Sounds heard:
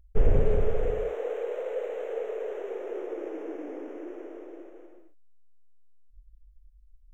thunderstorm